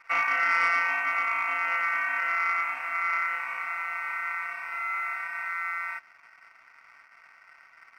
A recording of a deep, low frequency bell.